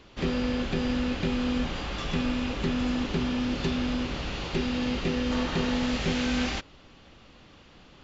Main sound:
slide rail